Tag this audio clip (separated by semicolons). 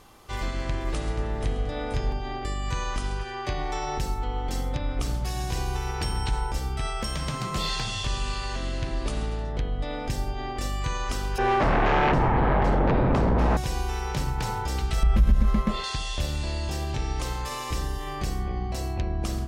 118; BPM; Bass; Drums; G-Major; Loop; Music; Synth